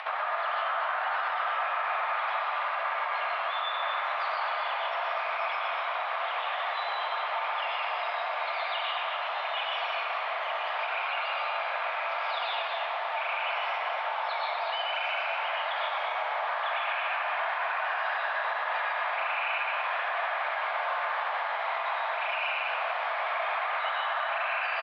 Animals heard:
Gray Catbird